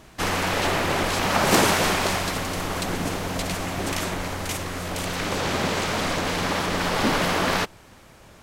field recording during a walk at the beach on the island of langeoog, north sea / lower saxony. recorded with zoom h2.